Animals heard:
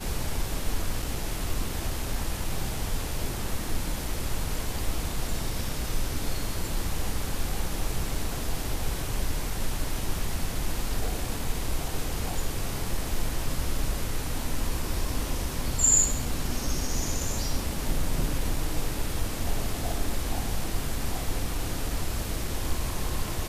Black-throated Green Warbler, Brown Creeper, Northern Parula